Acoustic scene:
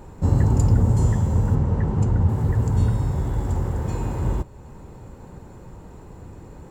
car